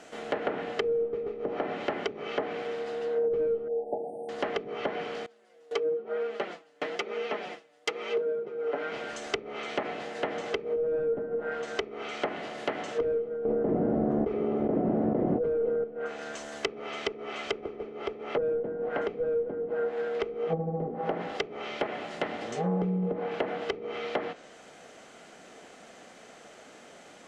3darkboys bsides
recorded this at friends haunted house. paranormal activity is present on tape. use with caution.
ambient, distortion, talking, guitar, electronic, ms20, downtempo, ghost, creepy, garbage, steve, sad, beat, paranormal, rubbish, recorder, funny, electro, brule, birthday